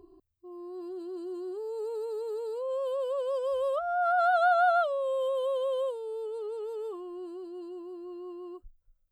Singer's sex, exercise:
female, arpeggios